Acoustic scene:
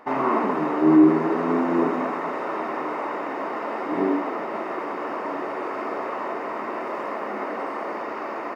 street